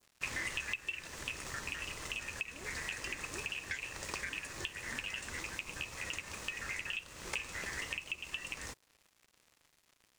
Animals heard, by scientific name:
Boana bischoffi, Leptodactylus latrans, Sphaenorhynchus surdus